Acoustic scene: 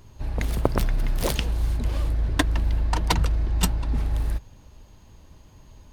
car